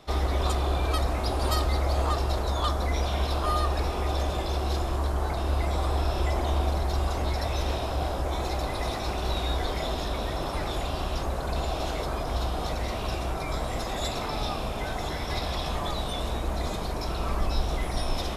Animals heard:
Canada Goose, Red-winged Blackbird